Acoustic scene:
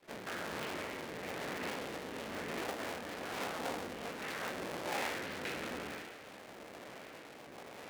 restaurant